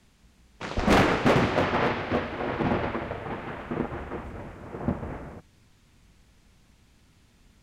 Learning the "tricks" to record thunder claps without clipping. MKH 30/40,SD 722
field-recording, thunder